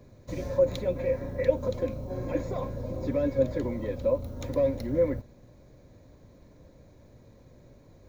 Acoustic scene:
car